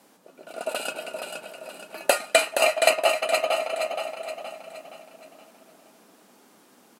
Rolling Can 01
Sounds made by rolling cans of various sizes and types along a concrete surface.